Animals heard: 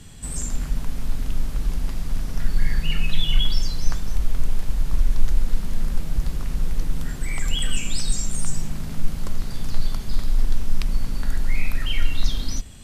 Black-throated Green Warbler, Blackburnian Warbler, Ovenbird, Swainson's Thrush